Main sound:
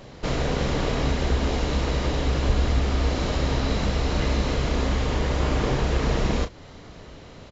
fan